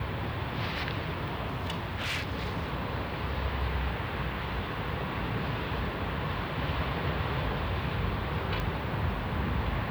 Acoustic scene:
residential area